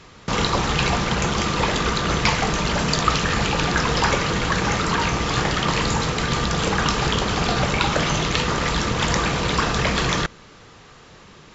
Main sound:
pump